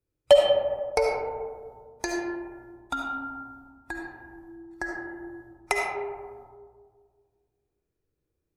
african finger piano
All the notes on an un-tuned finger piano gourd.
detuned, ding, metal